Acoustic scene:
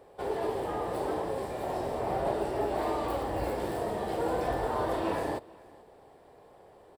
crowded indoor